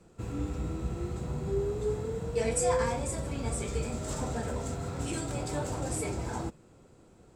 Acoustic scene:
subway